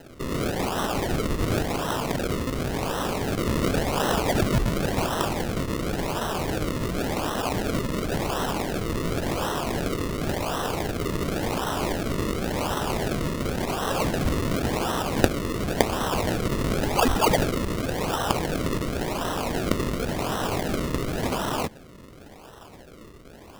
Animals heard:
American Robin, Black-throated Green Warbler, Hermit Thrush